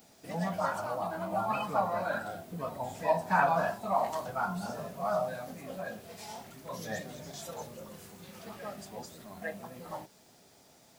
Pub Ambience
A stereo field recording of entering a pub in Wales, UK. Languages heard are Welsh and English. Zoom H2 front on-board mics.